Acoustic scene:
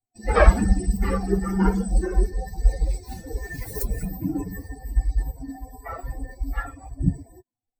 elevator